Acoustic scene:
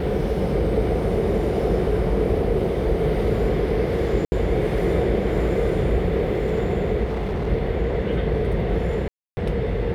subway